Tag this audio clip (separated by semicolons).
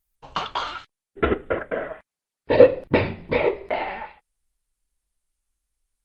creature; choking-creature; choke; choking; creature-choke; monster-choking; monster